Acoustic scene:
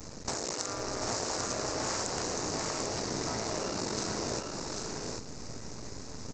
cafe